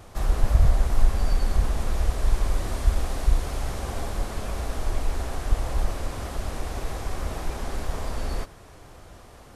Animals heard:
Red-winged Blackbird